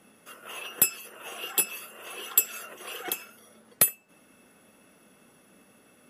Stirring tea
mug, tea, ceramic, stirring